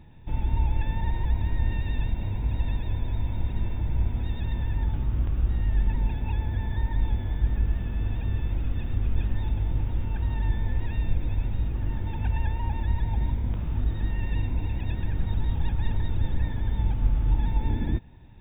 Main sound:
mosquito